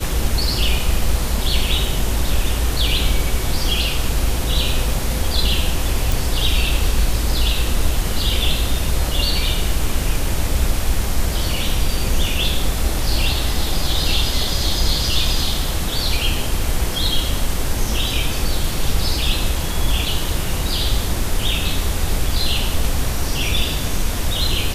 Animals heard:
Black-throated Green Warbler, Ovenbird, Red-eyed Vireo